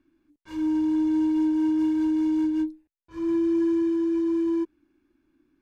panflute scale octave and a half
to be sliced up and used in a program like SliceX to make a midi controlled instrument. could also be sliced up and placed manually, I suppose.
I used a 3/4 in. diameter PVC tube stopped at one end and water to create all of the notes. the notes have even temperament. they may be slightly off in terms of tuning at the top end, but overall, I'd say not too much.
also, I used a pop filter, but halfway through I realized that for a lot of the notes I was somewhat blowing on the mic (pop filter can only do so much). I'm sure if some were to take the time and listen for it they would, but this effect is not terribly noticeable.
chromatic, flute, instrument, music, musical, note, notes, octave, pan, panflute, pipe, PVC, scale, wind